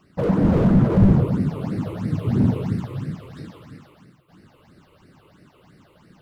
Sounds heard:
thunder, rain, water, thunderstorm